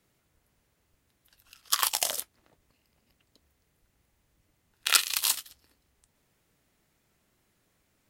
Biting, Crunchy, A
Raw audio of biting into crunchy and crispy prawn crackers. The chewing has been edited out, the sounds are simply each initial (and loud) bite of the cracker. It was tasty.
An example of how you might credit is by putting this in the description/credits:
The sound was recorded using a "H1 Zoom recorder" on 19th December 2015.